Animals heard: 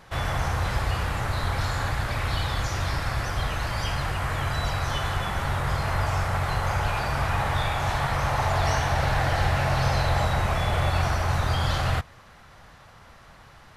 Black-capped Chickadee, Gray Catbird